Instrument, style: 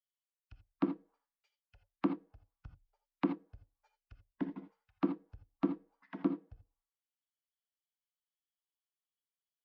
drum kit, rock